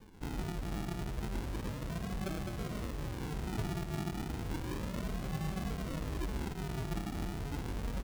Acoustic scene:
car